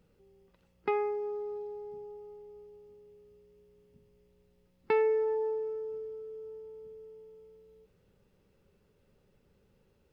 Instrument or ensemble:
electric guitar